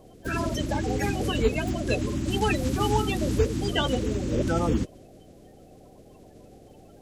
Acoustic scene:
crowded indoor